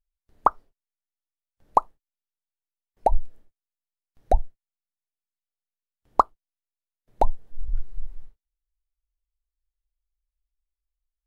for cartoon , good Recording and Editing:)